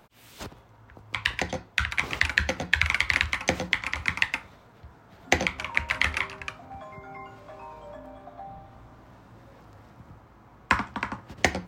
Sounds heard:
keyboard typing, phone ringing